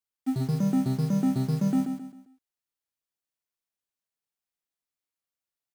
8 bit arpeggio 001 minor 120 bpm triangle 013 C2
beat, bass, sega, bpm, synth, bit, gameboy, mario, gamemusic, atari, loops, free, 120, loop, gameloop, 8bit, 8-bits, 8-bit, game, 8, nintendo, music, electro, electronic, drum